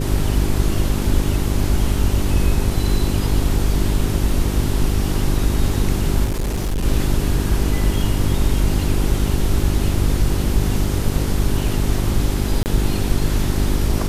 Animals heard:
Hermit Thrush, Red-eyed Vireo